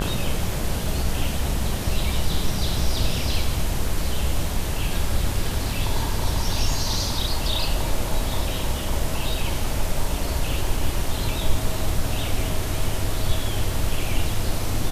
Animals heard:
Blue Jay, Chestnut-sided Warbler, Mourning Warbler, Ovenbird, Red-eyed Vireo